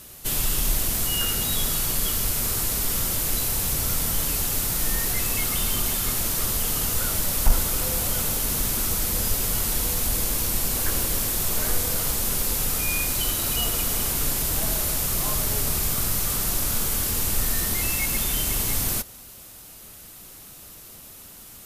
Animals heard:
American Crow, Hermit Thrush